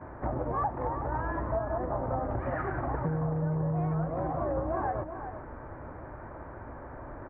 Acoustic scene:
park